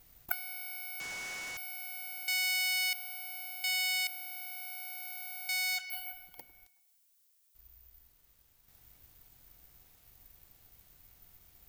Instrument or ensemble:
accordion